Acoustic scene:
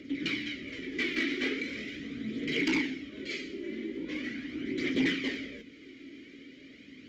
restaurant